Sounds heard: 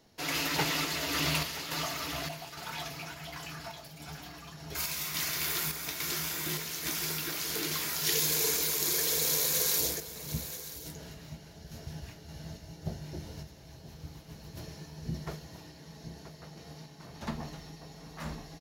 door open close, footsteps, running water, toilet flushing